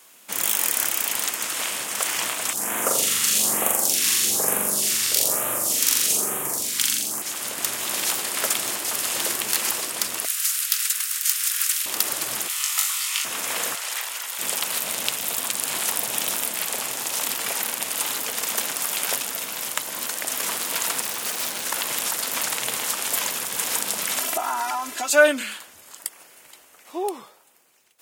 4 Bikes downwards
Original MS-recording of 4 bikes downhilling a road in the mountains.Converted to stereo
wheel, downhill, fieldrecording, bike